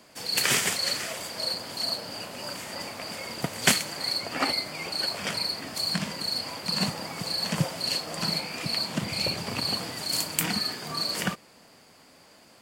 20190510.grazing.horse.71
The noises an old horse made while he grazed. Crickets and birds in background. Audiotechnica BP4025 into Sound Devices Mixpre-3. Recorded near Aceña de la Borrega (Caceres Province, Extremadura, Spain)